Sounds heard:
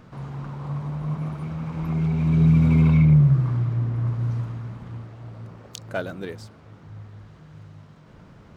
livestock and farm animals and working animals, animal